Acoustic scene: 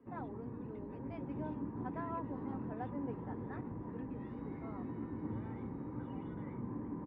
car